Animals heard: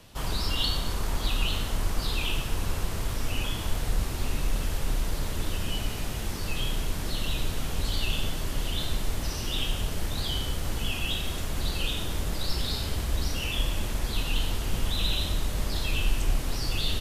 Red-eyed Vireo